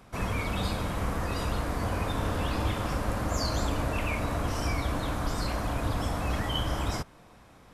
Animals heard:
Gray Catbird, Red-winged Blackbird